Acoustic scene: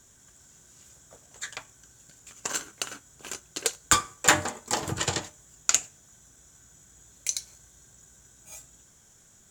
kitchen